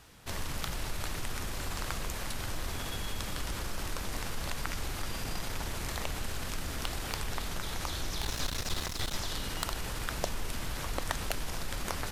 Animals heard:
Ovenbird